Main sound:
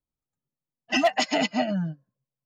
throat clearing